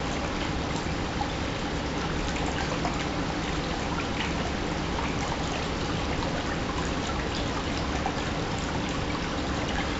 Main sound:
pump